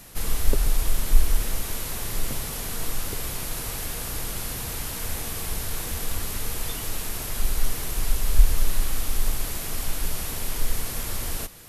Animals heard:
House Finch